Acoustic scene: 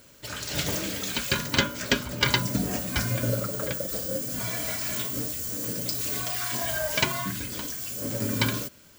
kitchen